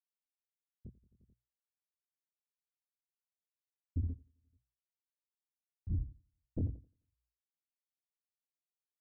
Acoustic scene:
subway station